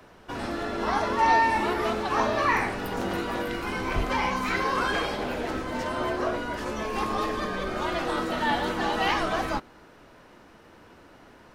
Merry Go Round
Ambient sounds around the Merry-Go-Round in Griffith Park, Los Angeles, California. Children playing with the sound of the carousel in the distance. Recorded using a Sony PCM-D50 using the built-in microphones and a wind screen.
Band-Machine, Barrel-Organ, Calliope, Carousel, Field-Recording, Griffith-Park, Merry-Go-Round, Organ, Stereo